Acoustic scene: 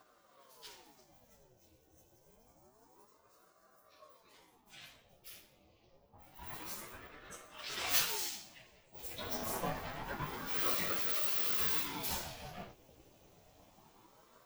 restroom